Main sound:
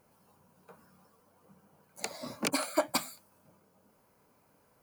cough